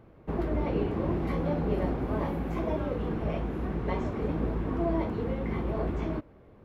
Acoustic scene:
subway